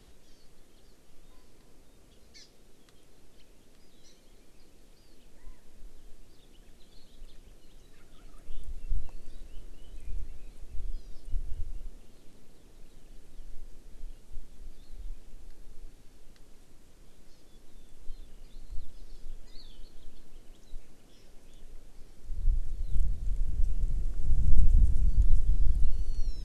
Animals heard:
Hawaii Amakihi, Hawaiian Hawk, House Finch, Red-billed Leiothrix